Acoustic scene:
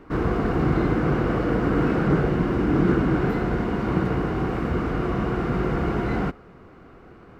subway